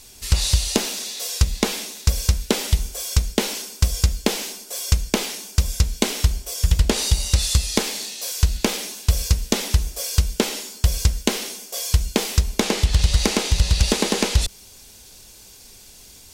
Dynamic Drums Loop
Puch-kick
140 bpm